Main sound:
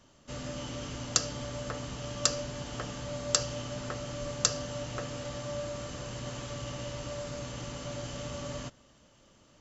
valve